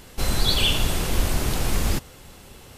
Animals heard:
Black-capped Chickadee, Eastern Chipmunk, Red-eyed Vireo